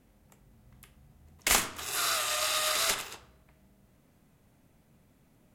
Kamera, moottoroitu, valokuvakamera / Photo camera, motorized, analog, film load up, automatic wind, single shots, shutter, rewind, a close sound, interior (Mamiya 645)
Filmin lataus, automaattinen kelaus, laukauksia, suljin, kelaus takaisin. Lähiääni. Sisä. (Mamiya 645).
Paikka/Place: Suomi / Finland / Vihti
Aika/Date: 11.06.1981